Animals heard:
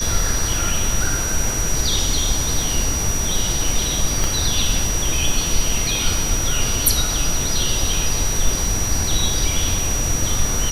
American Crow, Blue-headed Vireo, Red Squirrel, Red-eyed Vireo